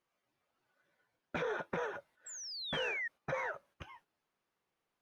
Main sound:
cough